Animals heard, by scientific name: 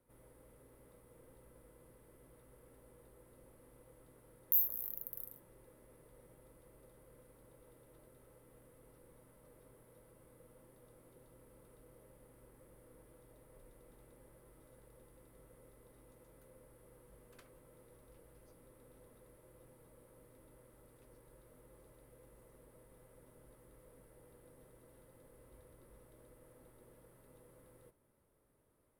Isophya longicaudata